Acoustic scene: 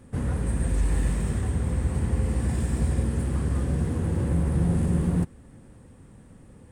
bus